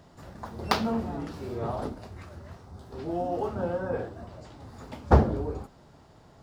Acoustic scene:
crowded indoor